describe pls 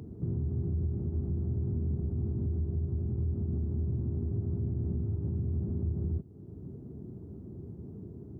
industrial hums factory water treatment plant drone highcut
drone, factory, hums, industrial, plant, treatment, water